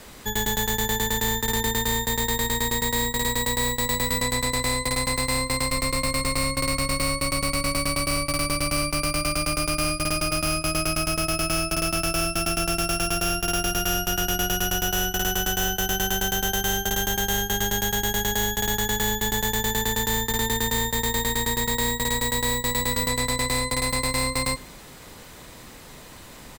Pitch Paradox UpBeat
This is an example of the 'pitch paradox' with rhythm, listen to the rising pitch, and it seems to keep rising forever, which is impossible, hence the paradox :)